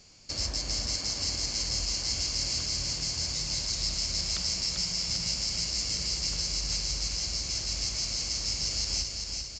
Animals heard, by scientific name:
Cicada orni